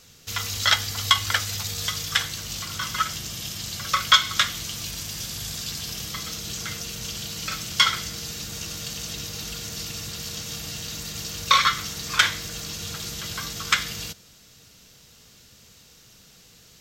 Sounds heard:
cutlery dishes, running water